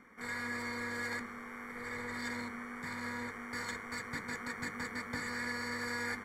Dremel machine sound. Hand held rotary machine sound in contact with a metallic surface. Sound Recorded using a Zoom H2. Audacity software used by normalize and introduce fade-in/fade-out in the sound.
dremel, Hand, Held, machine, rotatory, UPF-CS12